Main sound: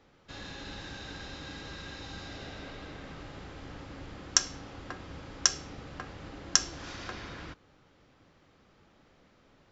valve